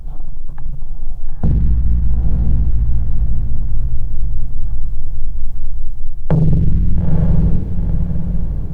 FX SaSc Low Heavy Metal Impacts 01 Hits Metallic Fence Geofon
Low Heavy Metal Impacts 01 Hits Metallic Fence Geofon